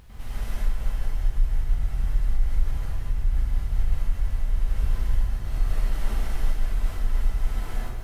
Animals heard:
Black-throated Green Warbler